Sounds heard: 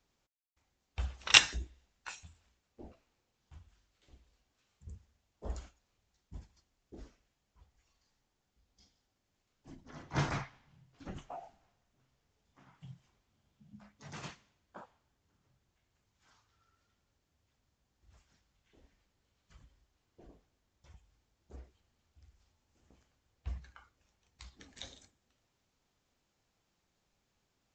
footsteps, window open close